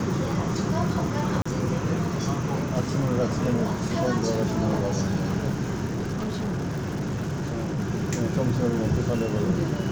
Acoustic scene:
subway